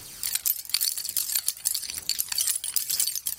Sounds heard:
keychain